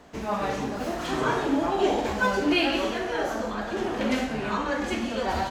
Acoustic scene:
crowded indoor